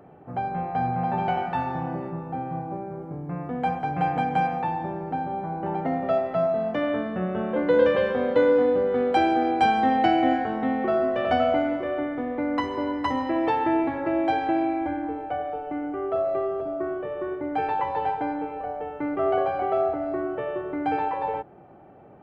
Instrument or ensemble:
solo piano